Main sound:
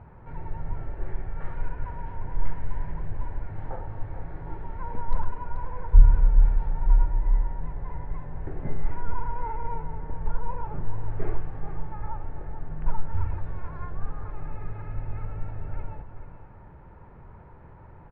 mosquito